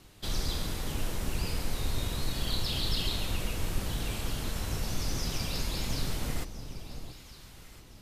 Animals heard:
Chestnut-sided Warbler, Eastern Wood pewee, Mourning Warbler, Ovenbird, Red-eyed Vireo